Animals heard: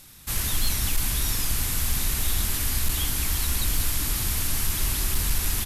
Hawaii Amakihi